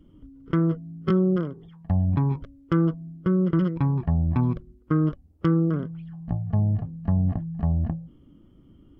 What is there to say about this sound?
Electric bass guitar loop 4 bpm 110
Thank you for listening and I hope you will use the bass loop well :-)